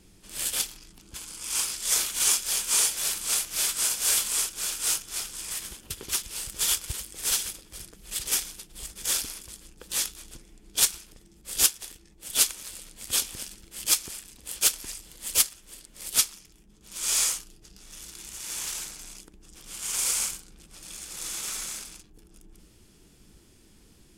Gravado em estúdio feito em garrafa de água contendo alguns grãos de arroz.
Recording in studio made with a bottle of water containing some grain of rice.
Gravado para a disciplina de Captação e Edição de Áudio do curso Rádio, TV e Internet, Universidade Anhembi Morumbi. São Paulo-SP. Brasil.
Recording for the discipline Captation and Edition of course Radio, Tv and Internet from University Anhembi Morumbi. São Paulo-SP/Brazil.